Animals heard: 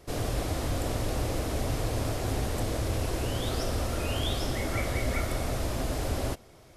Northern Cardinal